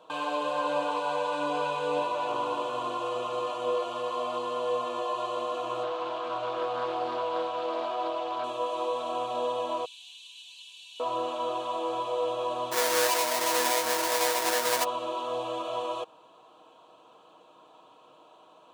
voices cine
these vocals is apart of the other epic music. they sound really beautiful solo